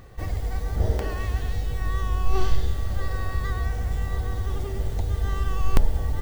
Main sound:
mosquito